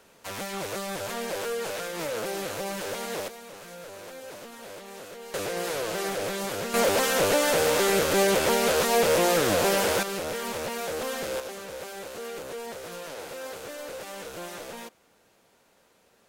Chaser 2 Flicker
2nd phase to chaser 1 with different bass theory.